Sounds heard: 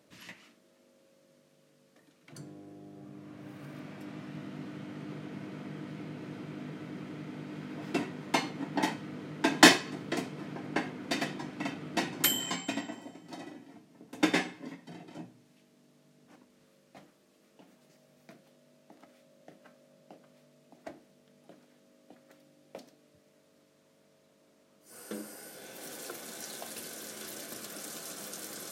cutlery dishes, footsteps, microwave, running water, wardrobe drawer open close